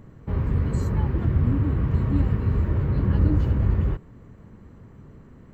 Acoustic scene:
car